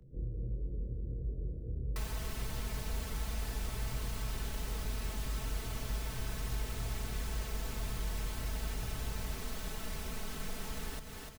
Dark low frequency cosmic drone